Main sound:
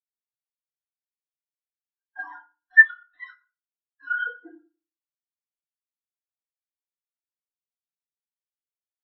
cough